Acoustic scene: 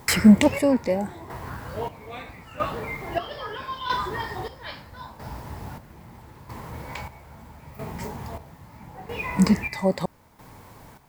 park